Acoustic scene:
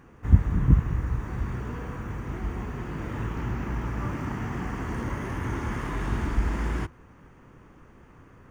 street